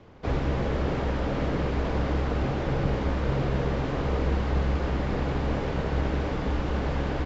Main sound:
fan